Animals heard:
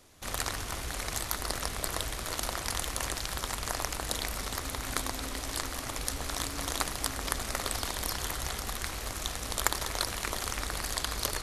Common Yellowthroat